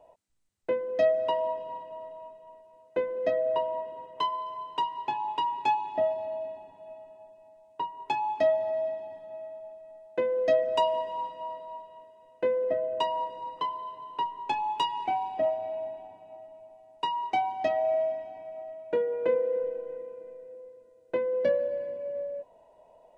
relaxation music #20
Relaxation Music for multiple purposes created by using a synthesizer and recorded with Magix studio.
relaxation, meditative, meditation, harp, relaxing, slow